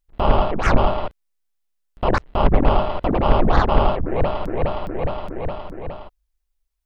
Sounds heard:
scratching (performance technique), musical instrument, music